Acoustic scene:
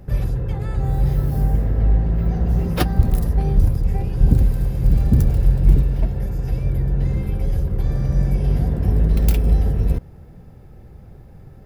car